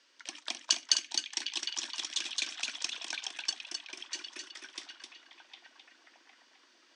mixing omelette
Mixing some omelette in a dish with a fork.
Recorded by Sony Xperia C5305.
kitchen, cooking, omelette, mixing, house-recording